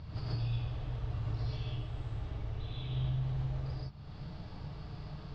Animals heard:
Red-eyed Vireo